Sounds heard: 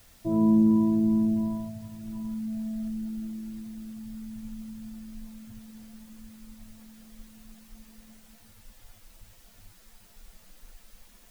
guitar, plucked string instrument, musical instrument, music